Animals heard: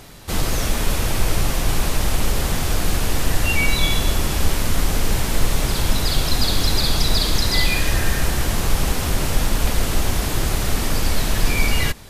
Common Yellowthroat, Ovenbird, Wood Thrush